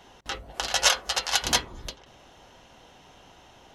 FOUCHER Simon 2014 2015 Scraping
HOW I DID IT?
Sound recorded : hand scraping metal - With dynamical microphone
Using Audacity : Amplify: 9.0 dB
HOW CAN I DESCRIBE IT? (French)----------------------
◊ Typologie du son (selon Pierre Schaeffer) :
X'' ( Itération complexe )
◊ Morphologie du son (selon Pierre Schaeffer) :
1- MASSE :
Son « cannelé » - plusieurs hauteurs perceptibles
2- TIMBRE HARMONIQUE :
Timbre brillant et « grinçant ».
3- GRAIN :
Grain rugueux et sec, abrupte.
4- ALLURE :
Aucun vibrato, aucun trémolo.
5- DYNAMIQUE :
Attaque abrupte.
6- PROFIL MELODIQUE :
Variations scalaires.
7- PROFIL DE MASSE :
Site :
Une seule couche de son en variations scalaires
Calibre :
RAS